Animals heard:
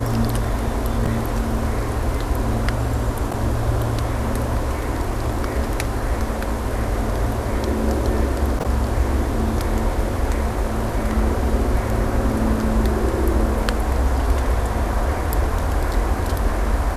Mallard